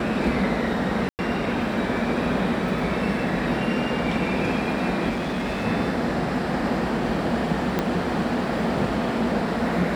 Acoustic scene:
subway station